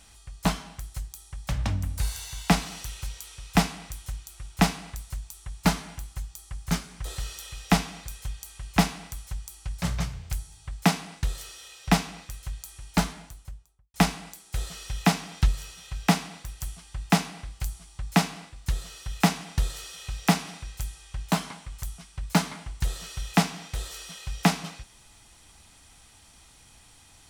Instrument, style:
drum kit, rock